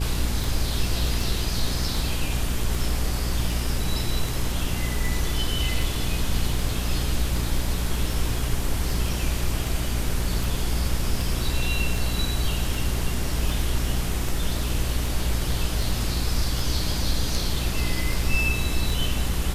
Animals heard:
Black-throated Green Warbler, Hermit Thrush, Ovenbird, Red-eyed Vireo